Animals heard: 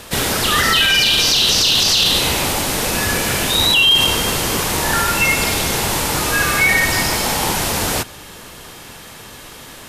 Ovenbird, Wood Thrush